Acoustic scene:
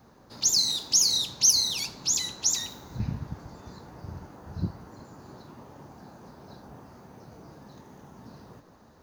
park